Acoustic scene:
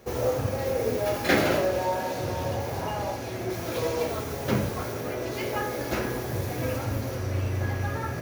cafe